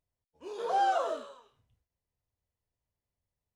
breath group shocked2
a group of people breathing in rapidly, shock-reaction